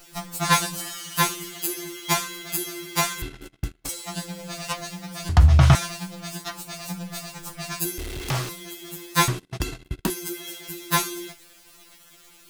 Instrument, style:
drum kit, rock